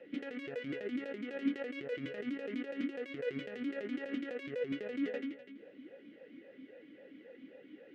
23 ca dnb layers
These are 175 bpm synth layers background music could be brought forward in your mix and used as a synth lead could be used with drum and bass.
background, bass, club, dance, drop, drum, dub-step, edm, effect, electro, electronic, fx, glitch-hop, house, layer, layers, lead, loop, multi, rave, sample, samples, sound, synth, tech, techno, trance